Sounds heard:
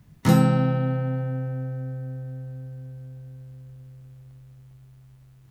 acoustic guitar, guitar, plucked string instrument, musical instrument, music